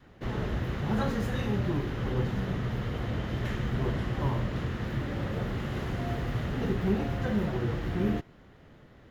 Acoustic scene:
subway station